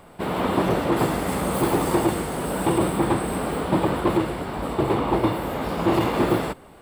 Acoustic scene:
subway station